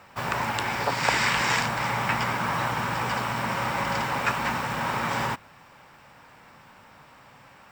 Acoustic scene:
elevator